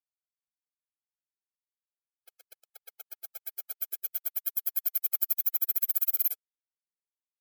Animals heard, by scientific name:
Platystolus martinezii